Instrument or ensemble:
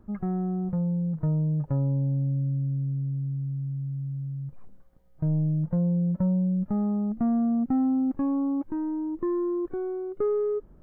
electric guitar